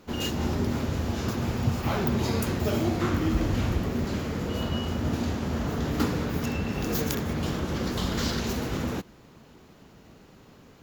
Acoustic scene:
subway station